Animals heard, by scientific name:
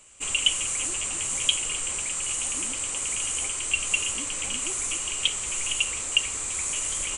Leptodactylus latrans, Sphaenorhynchus surdus